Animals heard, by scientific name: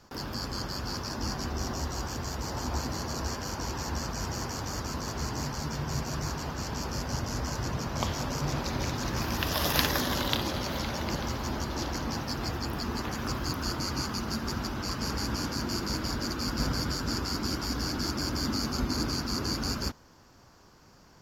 Cicada orni